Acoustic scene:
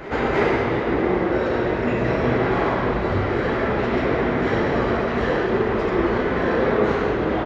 restaurant